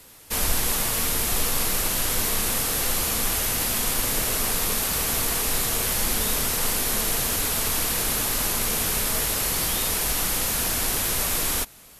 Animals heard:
Hawaii Amakihi